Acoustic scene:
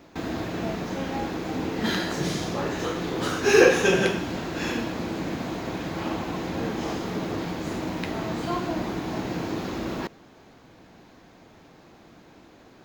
cafe